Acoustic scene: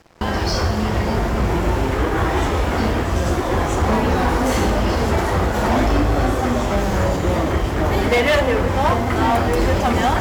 crowded indoor